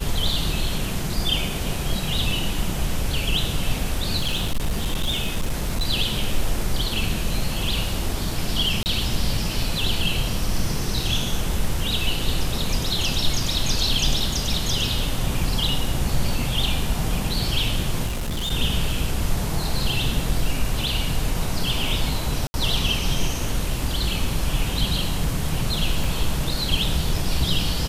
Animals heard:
Black-throated Blue Warbler, Ovenbird, Red-eyed Vireo